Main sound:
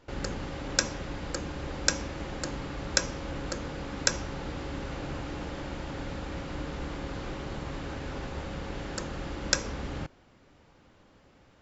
valve